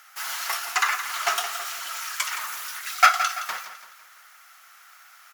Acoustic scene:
kitchen